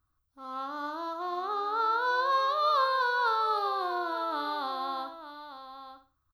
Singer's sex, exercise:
female, scales